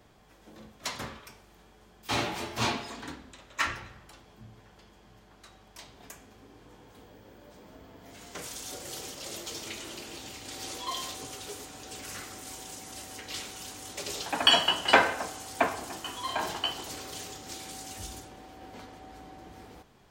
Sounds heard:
cutlery dishes, microwave, phone ringing, running water